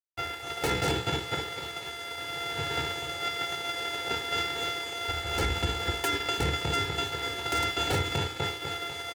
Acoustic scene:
kitchen